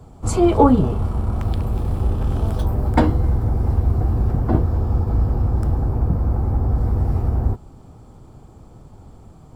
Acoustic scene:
bus